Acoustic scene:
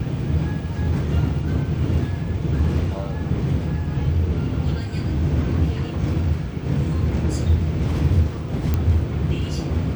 subway